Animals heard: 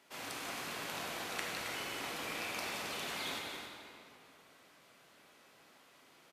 American Robin, Ovenbird